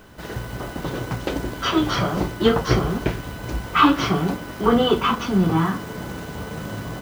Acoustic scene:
elevator